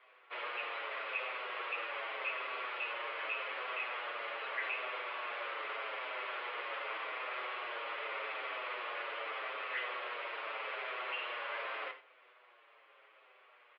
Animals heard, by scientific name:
Sphaenorhynchus surdus